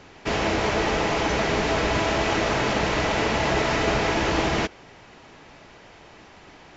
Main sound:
fan